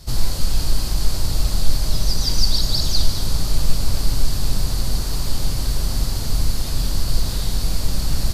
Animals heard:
Chestnut-sided Warbler